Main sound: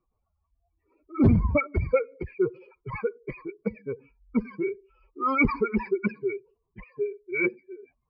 cough